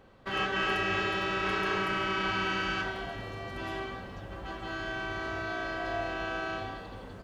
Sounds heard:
alarm, truck, motor vehicle (road), vehicle